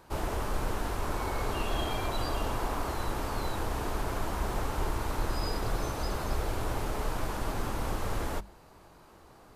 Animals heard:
Black-throated Blue Warbler, Hermit Thrush